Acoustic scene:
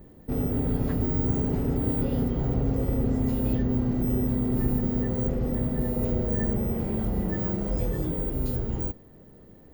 bus